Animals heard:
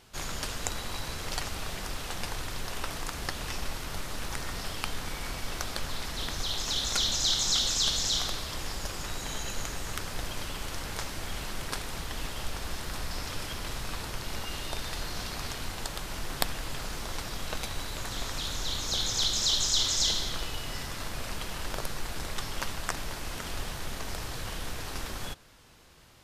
Golden-crowned Kinglet, Hermit Thrush, Ovenbird